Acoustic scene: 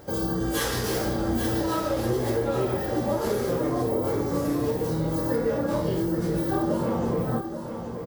crowded indoor